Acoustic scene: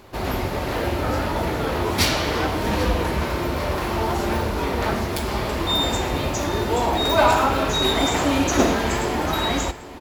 subway station